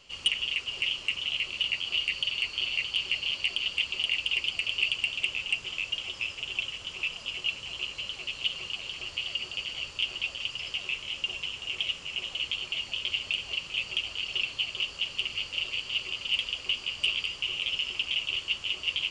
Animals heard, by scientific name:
Boana faber, Elachistocleis bicolor, Physalaemus cuvieri, Sphaenorhynchus surdus